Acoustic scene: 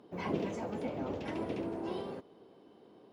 bus